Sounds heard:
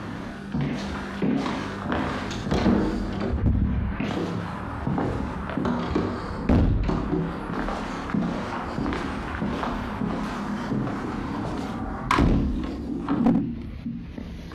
door open close, footsteps, window open close